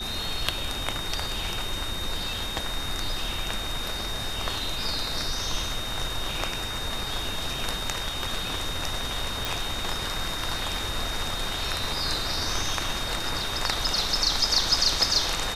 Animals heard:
Black-throated Blue Warbler, Eastern Wood pewee, Ovenbird, Red-eyed Vireo